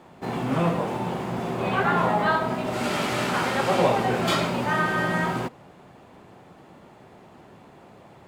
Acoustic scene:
cafe